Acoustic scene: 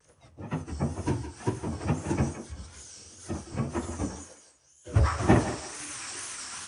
kitchen